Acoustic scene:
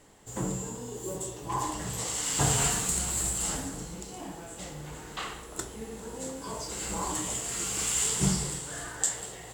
elevator